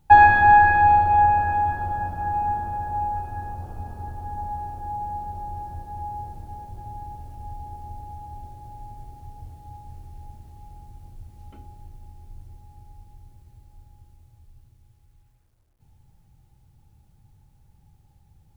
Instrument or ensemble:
grand piano